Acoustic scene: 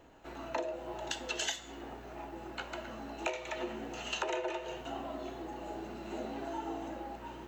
cafe